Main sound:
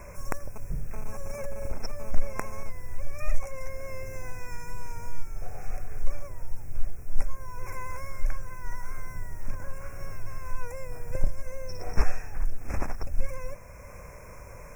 mosquito